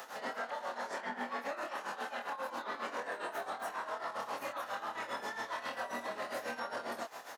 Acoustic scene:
crowded indoor